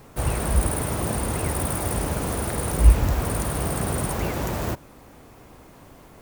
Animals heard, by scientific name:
Tettigonia viridissima